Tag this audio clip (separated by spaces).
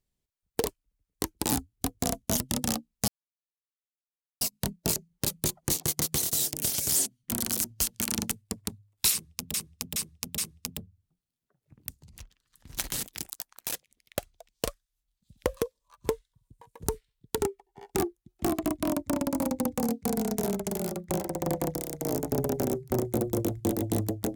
design duct effect foley prop props pull pulling pulls sfx short sound sounddesign tape tension use using